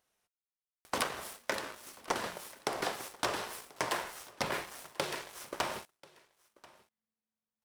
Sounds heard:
footsteps